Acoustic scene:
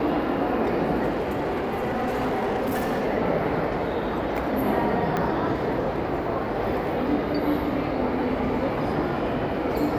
crowded indoor